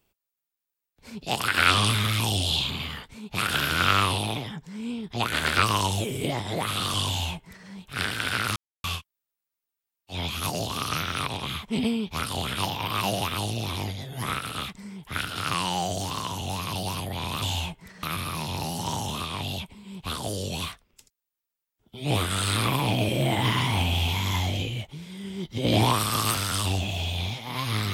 Solo Zombie 4
Single groaning zombie. Syncs at 08.24.14.
dead-season, groan, horror, monster, solo, undead, voice, zombie